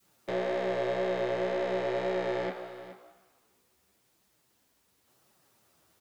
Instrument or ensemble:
accordion